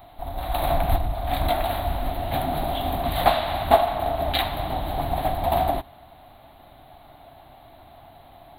Waterloo, south bank skaters